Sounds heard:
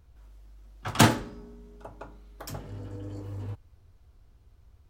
microwave